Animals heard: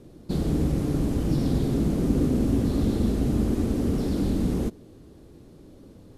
American Goldfinch